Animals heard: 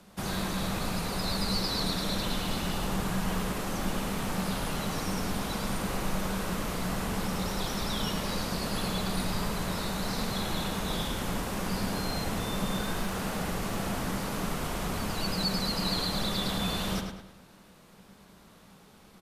Green-tailed Towhee, MacGillivray's Warbler, Mountain Chickadee, Mountain Quail, Yellow-rumped Warbler